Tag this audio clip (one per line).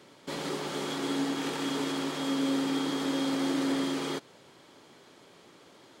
noise
machinery